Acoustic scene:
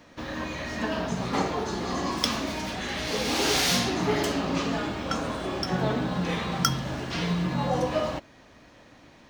cafe